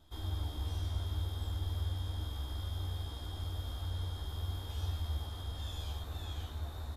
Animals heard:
Gray Catbird